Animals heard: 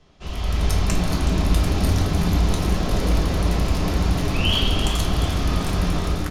Great Crested Flycatcher